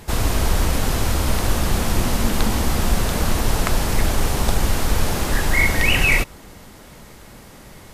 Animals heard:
Swainson's Thrush